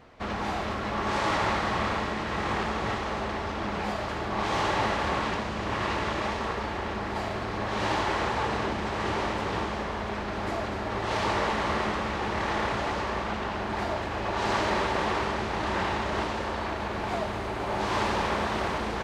RingbahnWirdRepariert Sound2
field recording construction side train track bed industrial agressive massive hard